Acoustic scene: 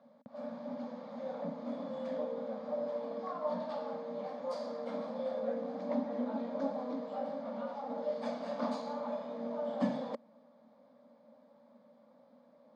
cafe